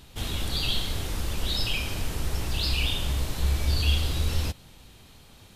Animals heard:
Red-eyed Vireo, Winter Wren